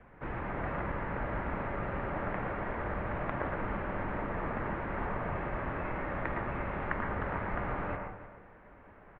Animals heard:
American Robin